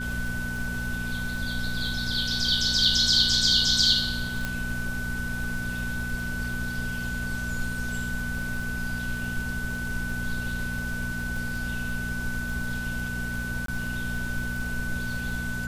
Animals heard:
Blackburnian Warbler, Ovenbird, Red-eyed Vireo